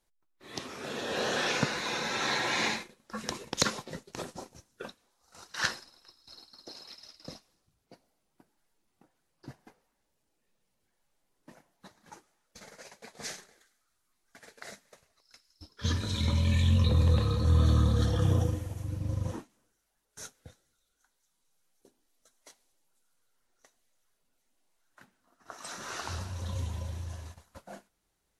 a bear vocalization , real life recording